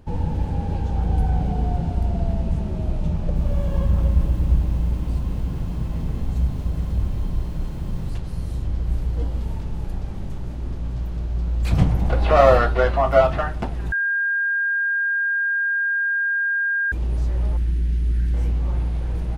san francisco BART ride 01
While riding the BART (Bay Area Rapid Transit) in Oakland CA one afternoon, I made this recording of the interior of one of the trains. The recording lasts for a couple of stops, and you can hear the announcements, door sounds, train sounds, and conversation of the people around us. This recording was made using a Zoom H4 on 5 August 2007.
field-recording, subway, mass-transit, bart, oakland, san-francisco, interior